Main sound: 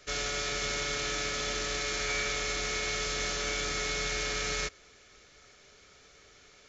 pump